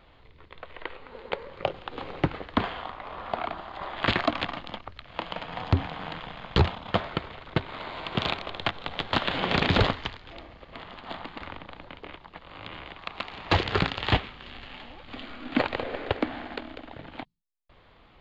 Ice 5 - Slow
Derived From a Wildtrack whilst recording some ambiences
field-recording, walk, footstep, ice, frozen, sound, step, winter, foot, freeze, frost, crack, effect, cold, snow, BREAK